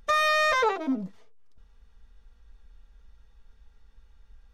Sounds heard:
wind instrument and woodwind instrument, musical instrument, music